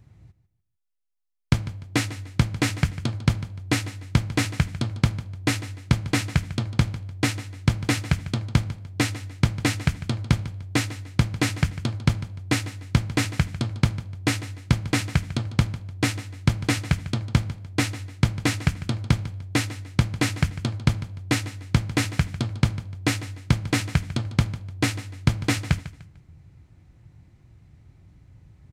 Kastimes Drum Sample 4
drum, rhythm, sticks, groovy, percussion, music, percussion-loop